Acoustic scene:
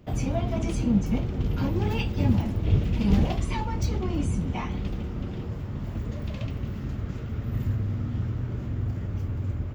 bus